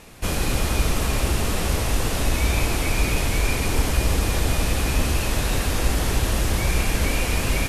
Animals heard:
Tufted Titmouse